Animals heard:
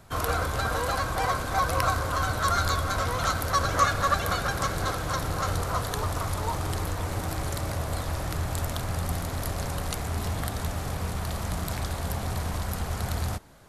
Canada Goose